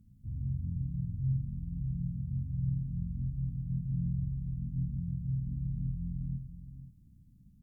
Dark ambient drone created from abstract wallpaper using SonicPhoto Gold.